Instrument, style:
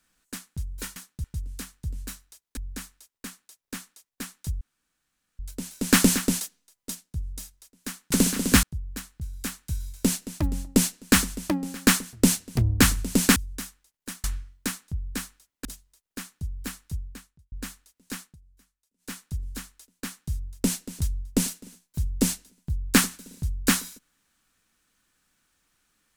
drum kit, neworleans